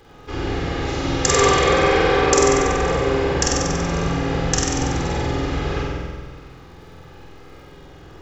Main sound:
valve